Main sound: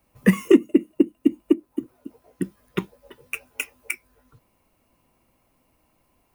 laughter